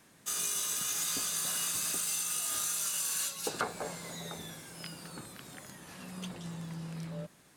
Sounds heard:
tools